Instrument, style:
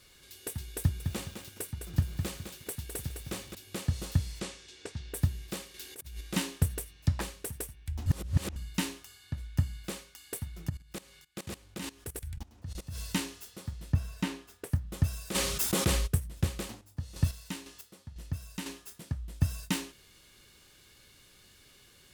drum kit, jazz